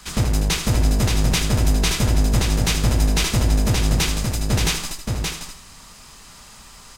Break180BPM2
A set of Drum&Bass/Hardcore loops (more DnB than Hardcore) and the corresponding breakbeat version, all the sounds made with milkytracker.
bass, hardcore, drum